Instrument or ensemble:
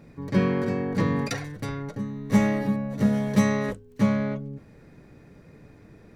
acoustic guitar